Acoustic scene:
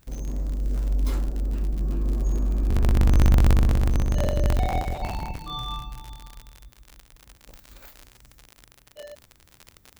elevator